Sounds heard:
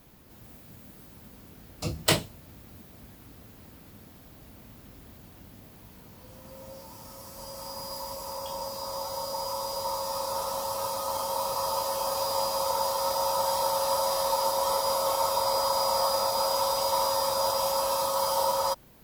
light switch, vacuum cleaner